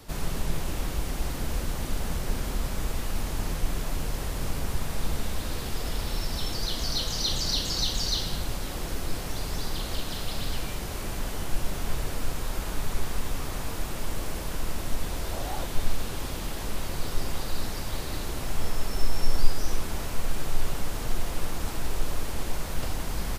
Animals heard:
Black-throated Green Warbler, Common Yellowthroat, Northern Waterthrush, Ovenbird